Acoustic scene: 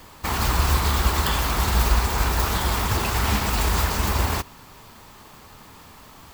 park